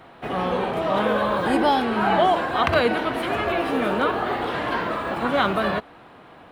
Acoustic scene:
crowded indoor